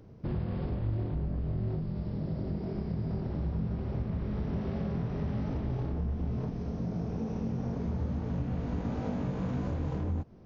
powering up
aliens, computer, engine, laser, motor, noise, ship, spaceship, weird